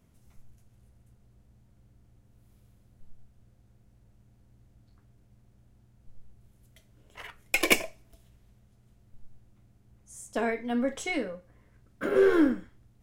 jar open close
Foley recording of picking a jar up off a table, opening it, closing it.